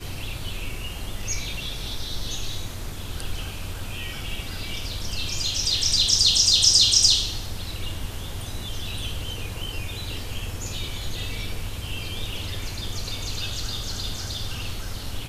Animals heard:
American Crow, American Robin, Black-capped Chickadee, Ovenbird, Red-eyed Vireo, Veery, Wood Thrush